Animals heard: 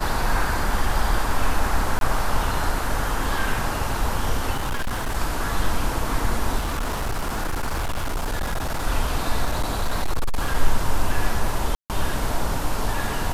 American Crow, Pine Warbler